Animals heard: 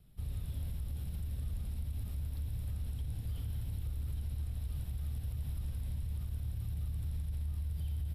American Crow